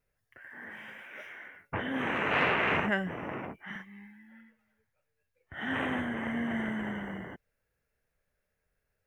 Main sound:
sigh